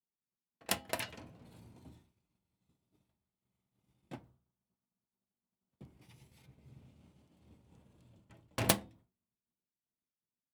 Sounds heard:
drawer open or close, domestic sounds and home sounds